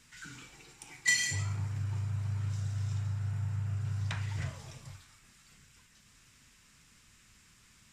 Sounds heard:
coffee machine, cutlery dishes, running water